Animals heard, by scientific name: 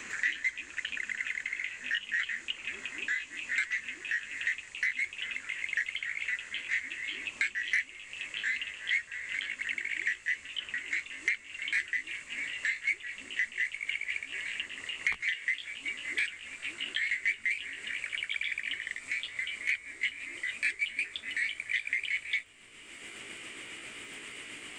Boana bischoffi, Leptodactylus latrans, Sphaenorhynchus surdus